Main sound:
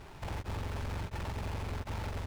motorcycle